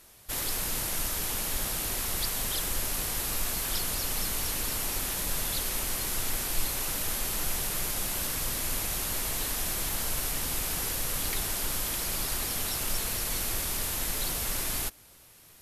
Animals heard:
Eurasian Skylark, Hawaii Amakihi, House Finch